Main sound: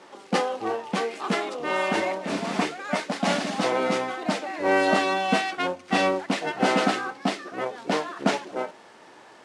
trumpet